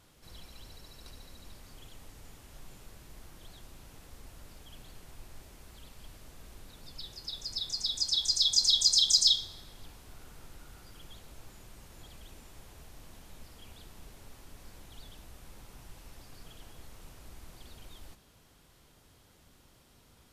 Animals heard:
American Crow, Blackburnian Warbler, Ovenbird, Pine Warbler, Red-eyed Vireo